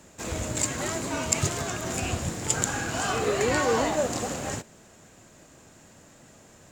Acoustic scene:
park